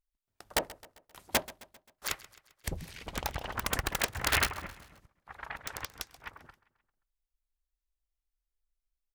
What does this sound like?
Turning pages / Pasando páginas
Some takes on page turning. Recorded with a big diaphragm mic and a cheap pre.
Algunas tomas pasando páginas de un libro. Grabadas con un micrófono de gran diafragma y un previo barato :)
book, libro, page, pages, pagina, paginas, papel, paper, turn, turning